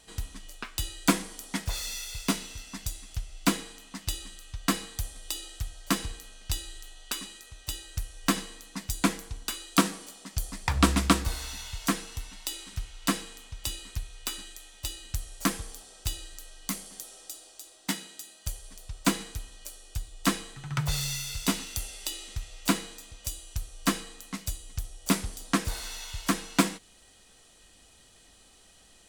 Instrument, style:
drum kit, funk